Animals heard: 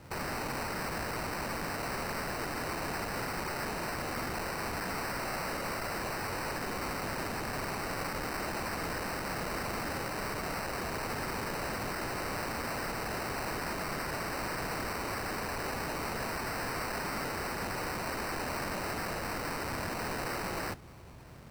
Black-capped Chickadee, Black-throated Green Warbler, Common Yellowthroat, Eastern Wood pewee, Red-eyed Vireo